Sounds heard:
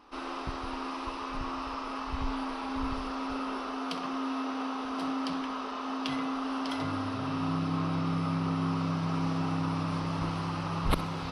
microwave, vacuum cleaner